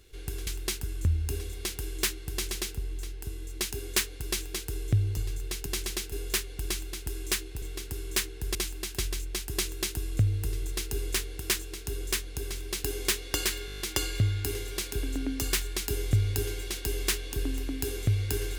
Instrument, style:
drum kit, afrocuban